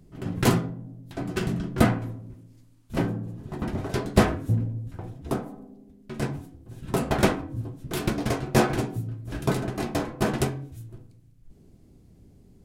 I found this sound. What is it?
Tapping shaking and gently slamming a metal jar.
hit, shake, tapping